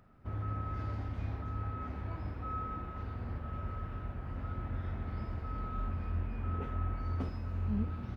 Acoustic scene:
residential area